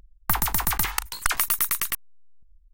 flstudio random actions
experimental, procesed